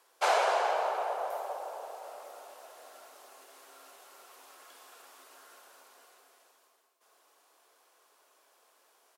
relaxing in the steam room, stumbled across greatness. recorded on iphone.